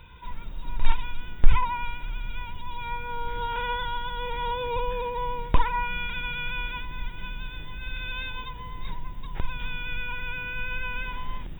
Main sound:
mosquito